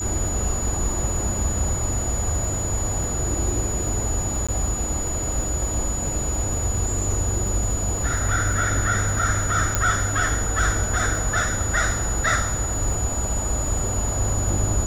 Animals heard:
American Crow, Black-capped Chickadee